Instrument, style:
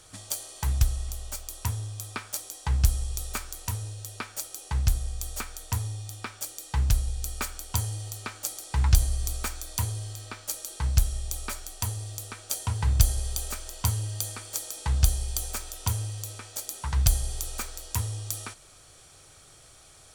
drum kit, latin